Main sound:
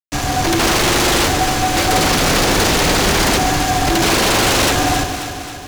slide rail